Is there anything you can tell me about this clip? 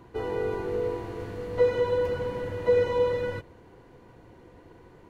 Homeless piano 1
Field-recording of a homeless man playing some piano in central station hall at Leeuwarden trainstation, Netherlands.
central, hall, hobo, homeless, piano, station, wanderer